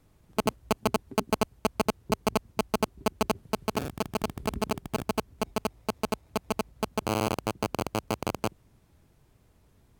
Just two phones trying to communicate - here's what a zoom h2n picks up when near them.